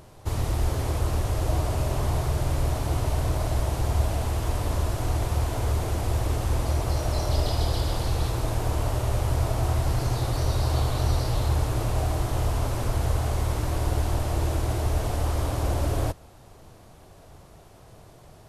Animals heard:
Common Yellowthroat, Northern Waterthrush